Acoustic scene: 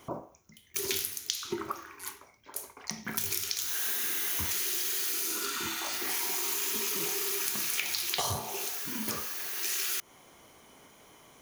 restroom